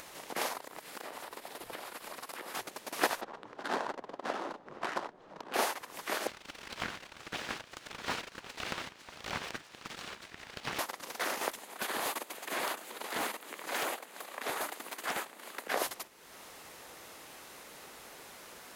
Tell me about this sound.
footsteps (snow) 02
walking in snow, can be looped
cold, footsteps-snow, loop, snow, walking-in-snow